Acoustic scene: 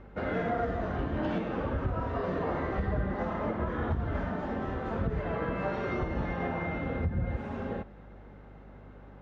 crowded indoor